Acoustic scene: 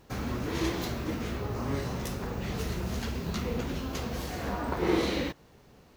crowded indoor